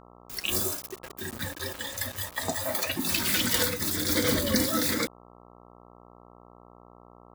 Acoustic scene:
kitchen